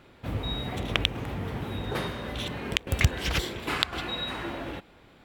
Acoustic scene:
subway station